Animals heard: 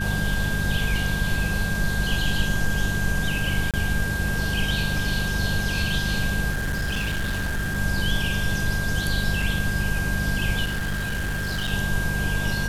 Black-and-white Warbler, Chestnut-sided Warbler, Ovenbird, Red-eyed Vireo